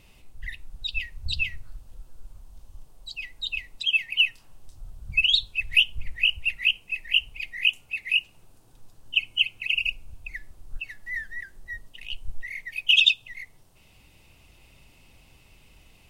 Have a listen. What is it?
Florida Mockingbird in my backyard
Just a quick recording before class today.
If you listen closely enough, there's some crows in the BG too.
Ambiance sound is the sound of a busy divided highway about 500 meters away. I processed this sound in Sony Sound Forge a bit to remove some of it.
Just beware, the sound file contains a slight camera double beep at 9 and 15 seconds, although for student film purposes I don't see any penalty for it. There's also some slight wind noise in the beginning since my clean foot sock didn't cover all of it, but same mind set as above, won't be too big a deal.
Here's a video
mockingbird, birds, bird, outdoor, sing, neighborhood, urban, florida-bird, florida-birds, song, mocking, nature, florida